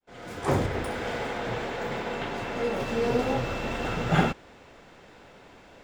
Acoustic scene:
subway